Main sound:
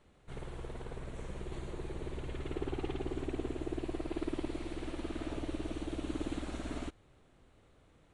helicopter